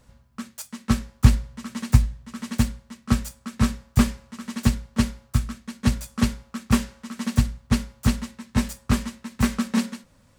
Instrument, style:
drum kit, jazz